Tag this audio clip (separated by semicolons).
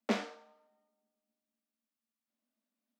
snare; dry; drum; real; stereo; instrument; multi; velocity